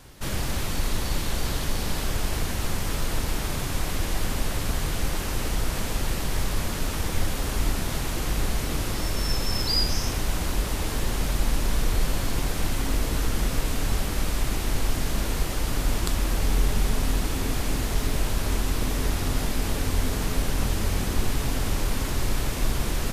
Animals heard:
Black-throated Green Warbler, Ovenbird